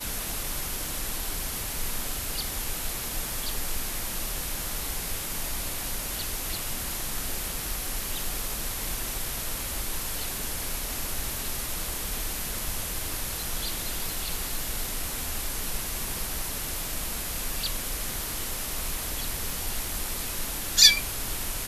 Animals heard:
Hawaii Amakihi, House Finch